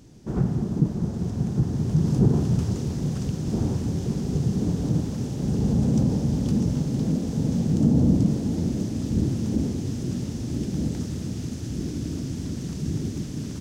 Amazing acoustics with the thunderstorm that rolled through Lincoln, Nebraska last evening.